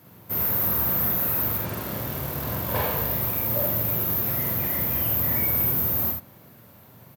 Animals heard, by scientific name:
Dimissalna dimissa